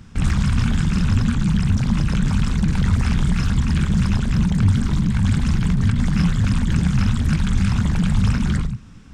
Liquid, Mud, Organic, viscous,Squishy, gloopy, low frecuency.
Channel: Stereo